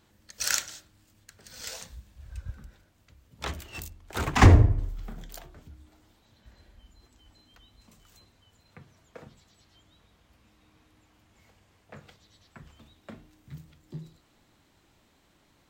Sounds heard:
footsteps, window open close